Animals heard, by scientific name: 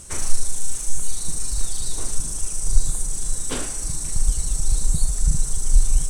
Amphipsalta zelandica